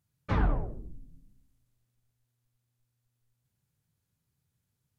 tape slow4
Pieces to create a tape slowdown effect. Recommend combining them with each other and with a record scratch to get the flavor you want. Several varieties exist covering different start and stop pitches, as well as porta time. Porta time is a smooth change in frequency between two notes that sounds like a slide. These all go down in frequency.